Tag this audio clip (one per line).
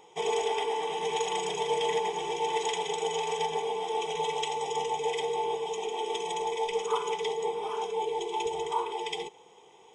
sound-effects
grinder